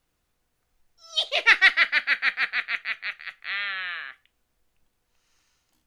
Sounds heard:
laughter, human voice